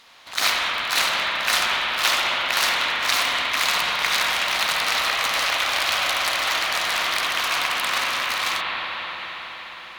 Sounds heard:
applause, human group actions